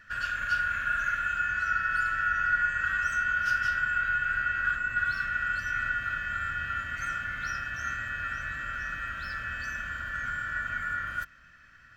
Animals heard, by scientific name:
Quesada gigas